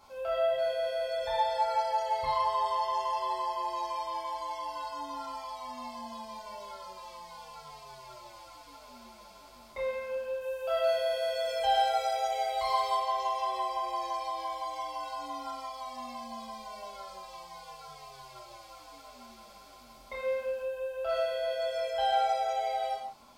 Boise, Idaho, has caught another signal, still believed to be a pause signal. This time more beautiful.If the signal really comes from Orion, then it was sent weeks ago!
alien, civilization, galactic, Orion, pause, signal, SPACE